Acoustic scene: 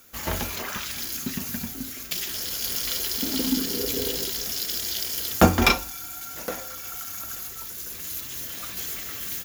kitchen